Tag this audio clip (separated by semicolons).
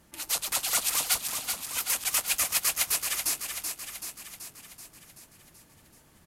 Belgium; CityRings; mySound